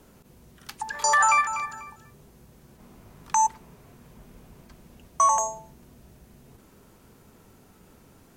Camcorder Beeps
Foley recording of a Sony Camcorder's start-up and recording tones / Sony PXW-X70, or any Sony Hard-Drive camcorder, Post-2009
sfx, video-camera, tone, recorder, startup, camcorder, foley, sony, bootup, electric, sound